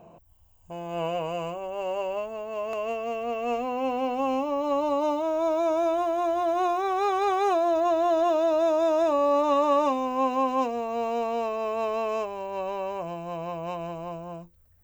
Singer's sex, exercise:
male, scales